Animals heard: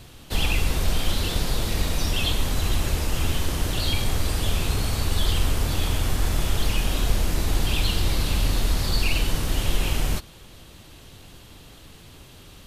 Eastern Wood pewee, Ovenbird, Red-eyed Vireo